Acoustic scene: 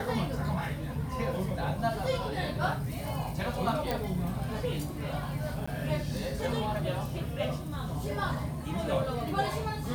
crowded indoor